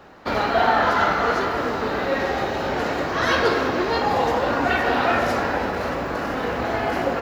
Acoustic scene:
crowded indoor